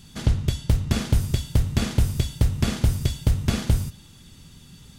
rock1 intro 140bpm
Simple 4 bars rock intro
drums, rock